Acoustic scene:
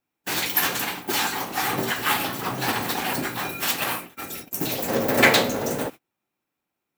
kitchen